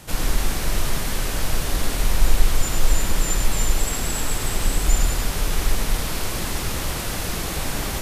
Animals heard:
Golden-crowned Kinglet